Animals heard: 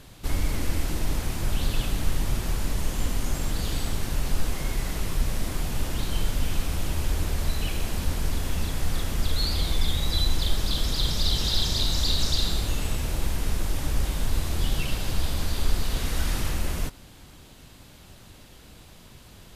Blackburnian Warbler, Eastern Wood pewee, Ovenbird, Red-eyed Vireo